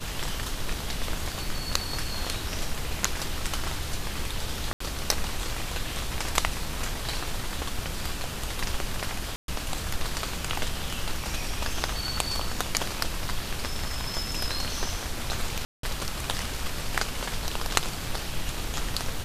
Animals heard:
Black-throated Green Warbler